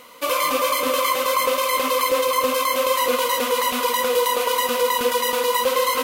Live Trance Synth 05
arp, live, melody, sequenced, synths, trance